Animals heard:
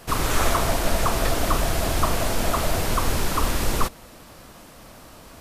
Eastern Chipmunk, Yellow-bellied Sapsucker